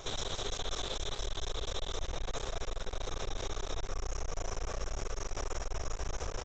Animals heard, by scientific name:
Boana faber